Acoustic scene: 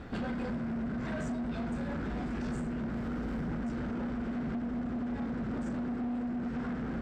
subway